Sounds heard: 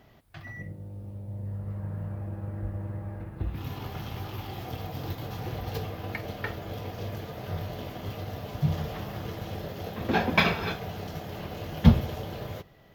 cutlery dishes, microwave, running water